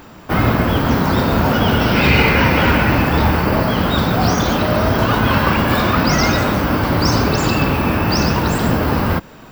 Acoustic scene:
park